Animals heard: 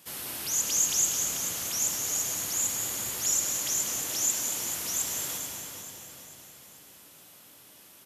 White-crowned Sparrow